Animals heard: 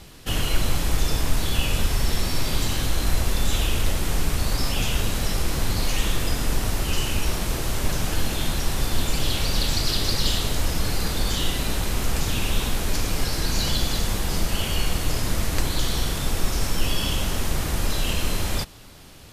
Black-capped Chickadee, Black-throated Green Warbler, Chestnut-sided Warbler, Eastern Wood pewee, Ovenbird, Red-eyed Vireo